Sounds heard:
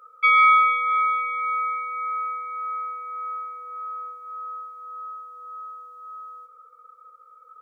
bell